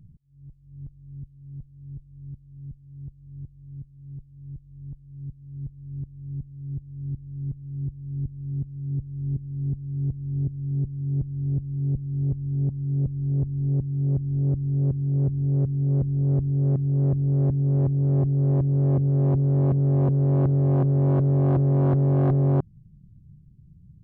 Making weird sounds on a modular synthesizer.
analog, glitch, modular, noise, synth, synth-library, synthesizer, weird